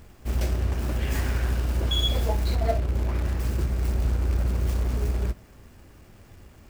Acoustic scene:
bus